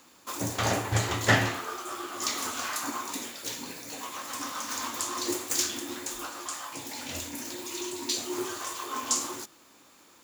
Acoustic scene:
restroom